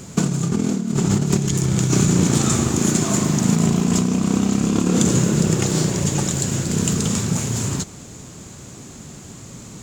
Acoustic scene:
residential area